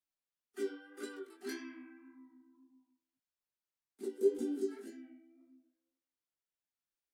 Ukulele short theme
Short ukulele theme. After editing, it's a nice sound for the game :)
effect, game, jingle, joy, music, theme, ukulele